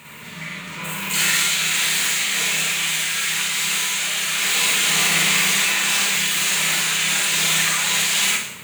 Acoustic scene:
restroom